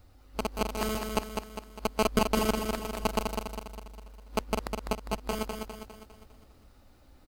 GSM Noise
My phone checking for e-mails over EDGE and irritating family members.
digital, communication, interference, speakers, noise, gsm